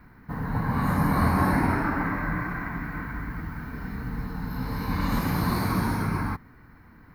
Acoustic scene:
residential area